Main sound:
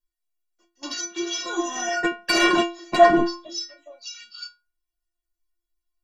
cough